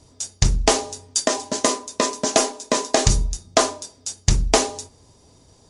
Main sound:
drums